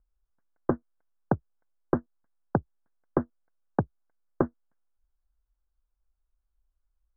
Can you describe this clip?
SimpleBeat97bpmVar1
This is a very basic beat which has some kind of nice groove. I left it rather dry so you can mangle it as you please.
97-bpm, beat, drum, drums, dry, groove, simple, variations